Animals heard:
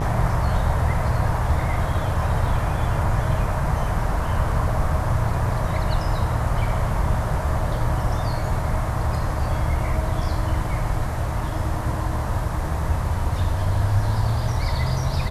Common Yellowthroat, Gray Catbird